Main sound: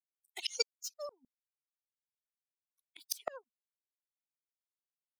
sneeze